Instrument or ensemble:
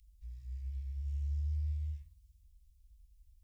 bass drum